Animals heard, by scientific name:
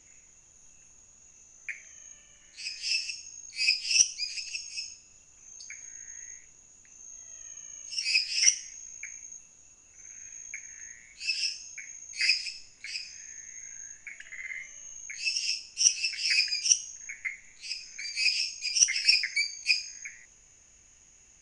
Dendropsophus minutus, Dendropsophus nanus, Physalaemus albonotatus, Pithecopus azureus